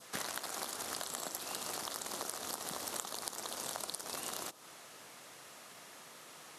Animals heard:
Brown Creeper, Great Crested Flycatcher